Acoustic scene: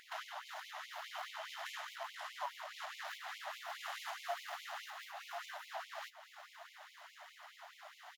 subway station